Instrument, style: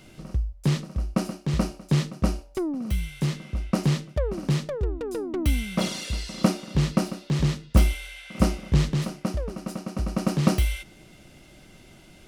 drum kit, neworleans